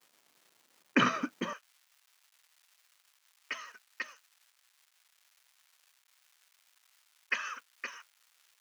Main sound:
cough